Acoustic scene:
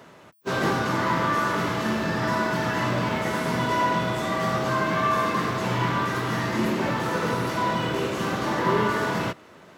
cafe